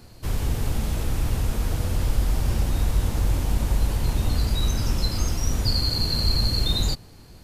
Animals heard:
Winter Wren